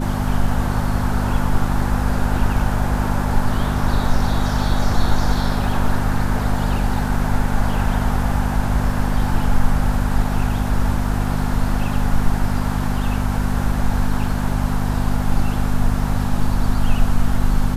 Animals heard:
Ovenbird, Red-eyed Vireo